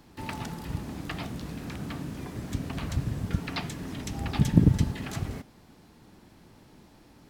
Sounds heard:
wind, boat and water vehicle, vehicle